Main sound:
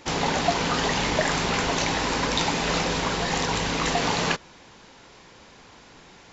pump